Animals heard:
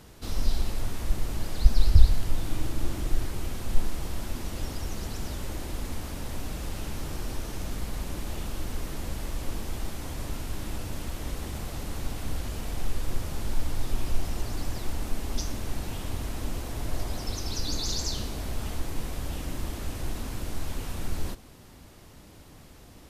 Chestnut-sided Warbler, Mourning Warbler, Ovenbird, Red-eyed Vireo